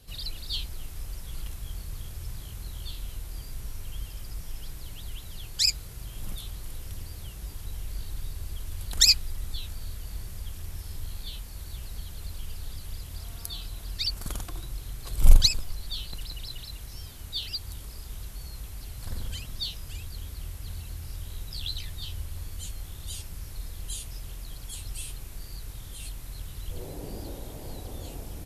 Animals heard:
Eurasian Skylark, Hawaii Amakihi